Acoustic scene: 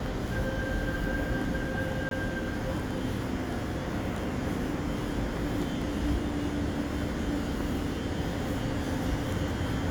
subway station